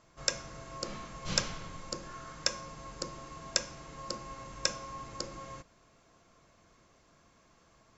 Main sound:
valve